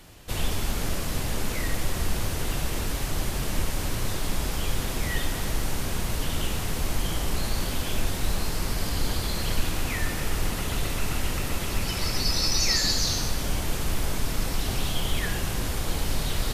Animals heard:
Chestnut-sided Warbler, Ovenbird, Pileated Woodpecker, Pine Warbler, Red-eyed Vireo